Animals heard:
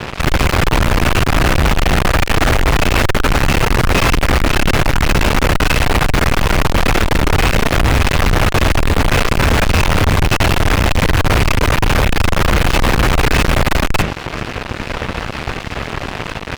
Black-capped Chickadee, Black-throated Blue Warbler, Brown Creeper, Red-breasted Nuthatch, Winter Wren